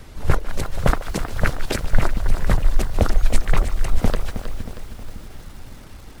seamlessly loopable recording of footsteps on pavement